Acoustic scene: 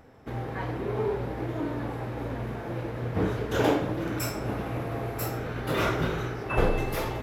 cafe